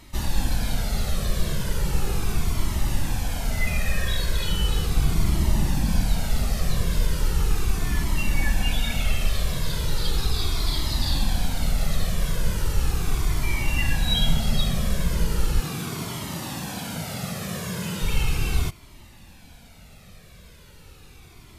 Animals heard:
Common Yellowthroat, Hermit Thrush, Ovenbird, Wood Thrush